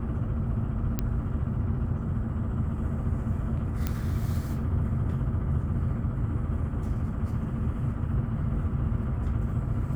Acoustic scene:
bus